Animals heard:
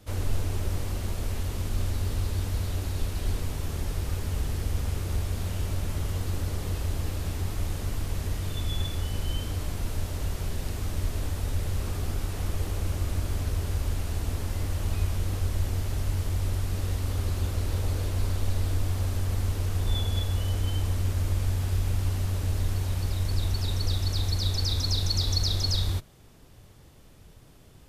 Black-capped Chickadee, Ovenbird